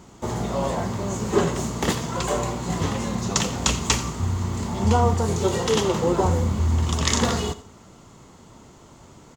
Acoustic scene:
cafe